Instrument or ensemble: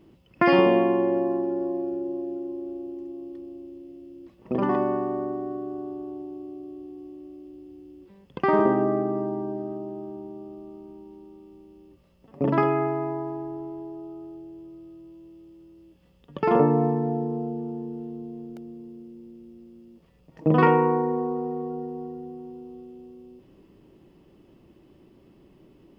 electric guitar